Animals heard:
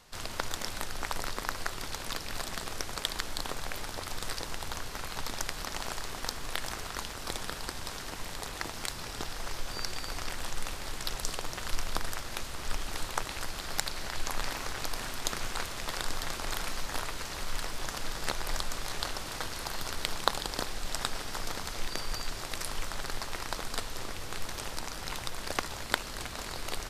Black-throated Green Warbler